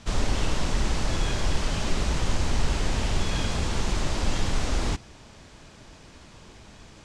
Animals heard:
Blue Jay